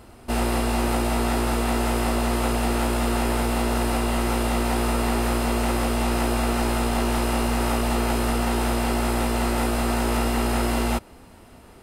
A recording of a trailer AC unit running, and shutting off at the end. Sound kinda neat. Zoom H4N.